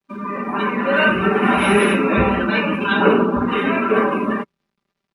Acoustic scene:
cafe